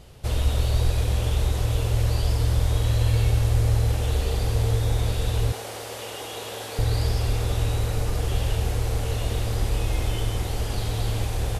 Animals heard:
American Robin, Eastern Wood-Pewee, Wood Thrush